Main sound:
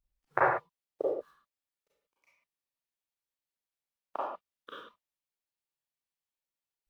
cough